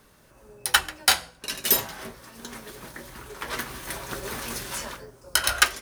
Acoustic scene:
kitchen